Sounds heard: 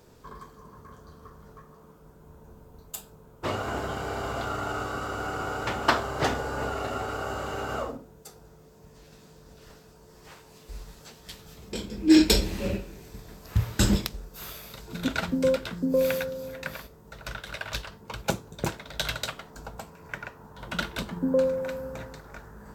coffee machine, keyboard typing